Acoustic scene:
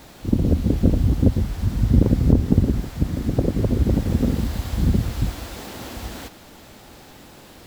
park